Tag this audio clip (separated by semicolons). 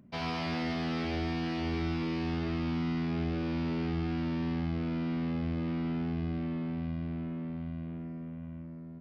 Distortion; Electric-Guitar; Melodic